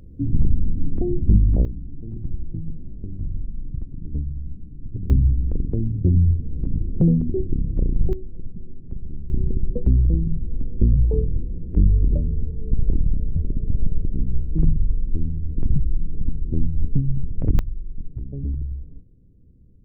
If you create a video game, where many bad robots,that's sample FOR YOU!
Simply, atmospheric drone-style, sound. Created in NI Reactor and Sony SoundForge.
Enjoy!